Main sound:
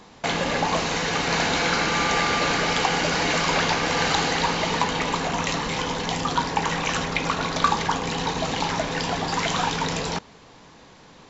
pump